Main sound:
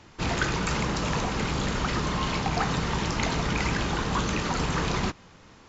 pump